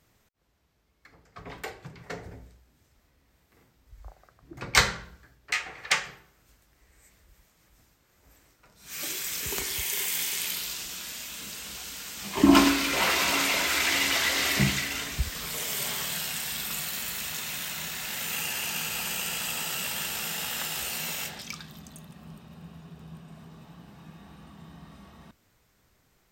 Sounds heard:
door open close, running water, toilet flushing